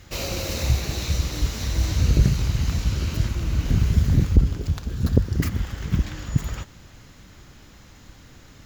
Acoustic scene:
residential area